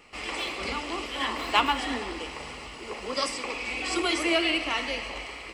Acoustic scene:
subway station